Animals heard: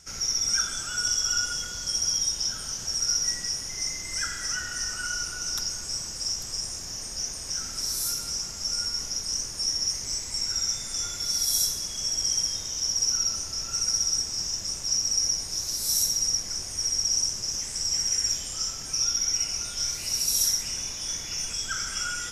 Amazonian Grosbeak, Black-faced Antthrush, Buff-breasted Wren, Plumbeous Antbird, White-throated Toucan, unidentified bird